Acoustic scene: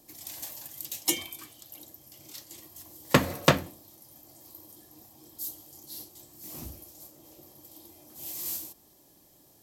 kitchen